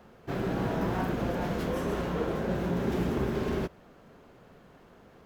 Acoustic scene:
subway